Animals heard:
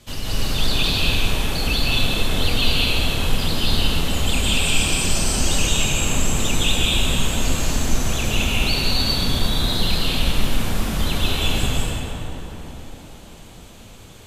Black-and-white Warbler, Black-throated Blue Warbler, Eastern Wood pewee, Red-eyed Vireo, Unknown